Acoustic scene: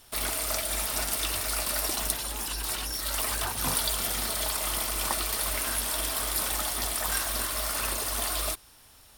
kitchen